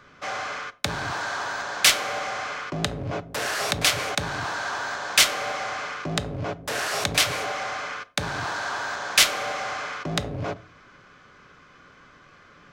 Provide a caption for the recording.
120 BPM Highly Processed Drum Beats